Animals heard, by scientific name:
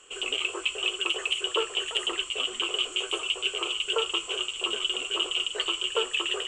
Boana bischoffi, Boana faber, Dendropsophus minutus, Leptodactylus latrans, Sphaenorhynchus surdus